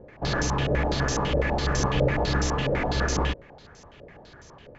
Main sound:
fan